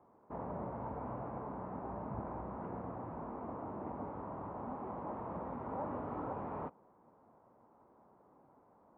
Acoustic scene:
street